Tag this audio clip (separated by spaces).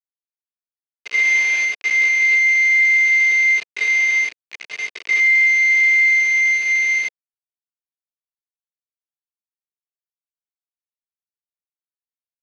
edison high-pitched pad single-hit